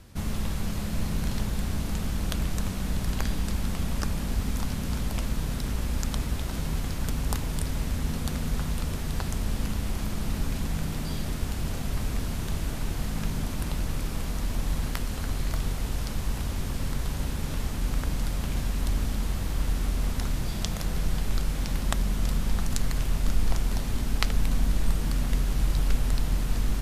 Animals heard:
Hairy Woodpecker